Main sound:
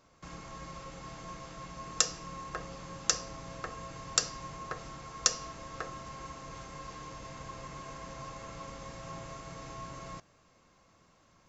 valve